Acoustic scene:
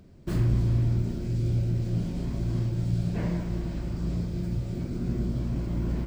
elevator